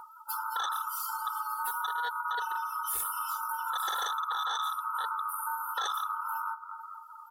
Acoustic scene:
cafe